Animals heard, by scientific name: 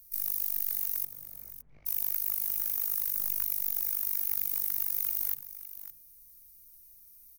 Roeseliana ambitiosa